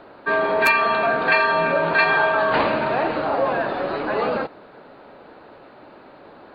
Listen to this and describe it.
Christmas Bells Athens
Walking around Athens on Christmas Eve.